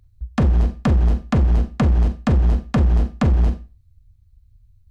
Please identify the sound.
Propellerheads Reason
rv7000
3 or 4 channels, one default kick, others with reverb or other fx.
bassdrum, fx, gate, hard, heavy, kick, loop, processed, reverb, rv7000, techno